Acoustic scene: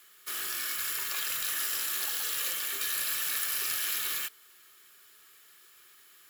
restroom